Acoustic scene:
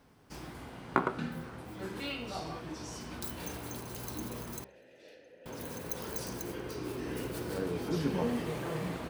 restaurant